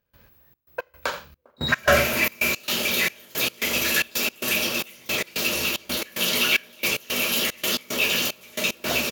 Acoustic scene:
restroom